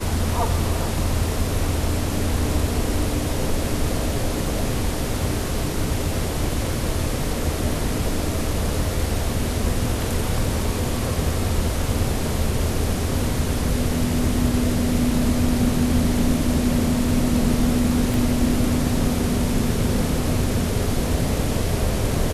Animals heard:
Canada Goose